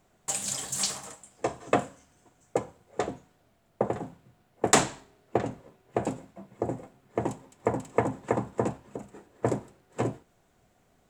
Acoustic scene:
kitchen